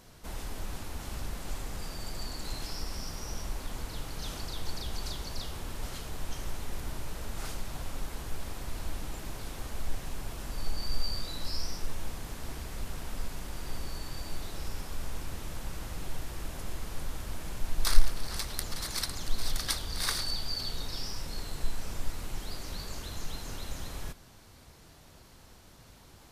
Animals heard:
American Goldfinch, Black-throated Green Warbler, Downy Woodpecker, Ovenbird